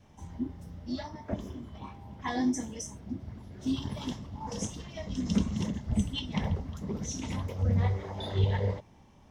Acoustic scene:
bus